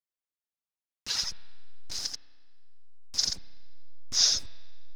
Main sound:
sniff